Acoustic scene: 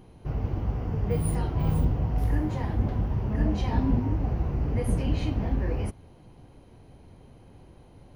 subway